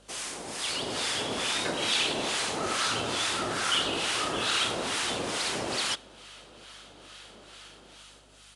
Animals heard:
American Crow, Eastern Wood pewee, Ovenbird, Red-eyed Vireo